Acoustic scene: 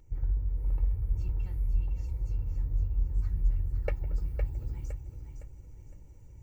car